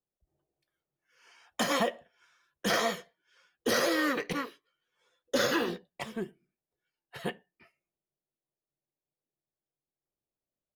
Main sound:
cough